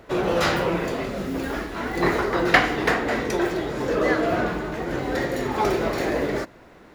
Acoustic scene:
crowded indoor